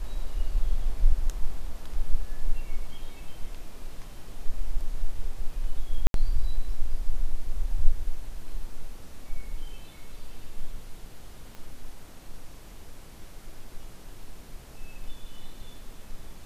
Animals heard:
Hermit Thrush